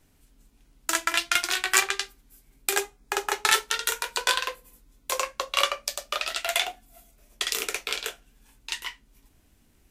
One of those bendy straw tube things
bendable, bendy, hollow, noise-maker, pop, popping, snaps, toy, tube